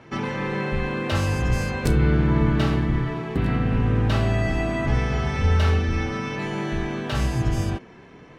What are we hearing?
City Life Ambient
A trip hop type of urban sounding song with beat.